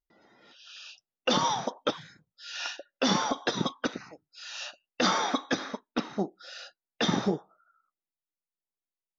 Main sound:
cough